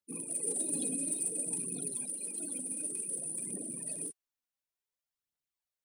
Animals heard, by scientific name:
Tettigonia viridissima